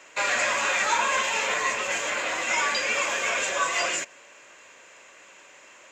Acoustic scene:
crowded indoor